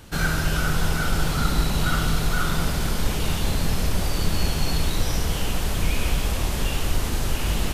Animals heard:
American Crow, American Robin, Black-throated Green Warbler, Red-eyed Vireo, Winter Wren